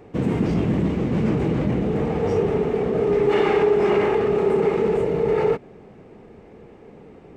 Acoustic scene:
subway